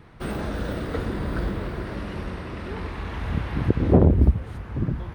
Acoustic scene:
street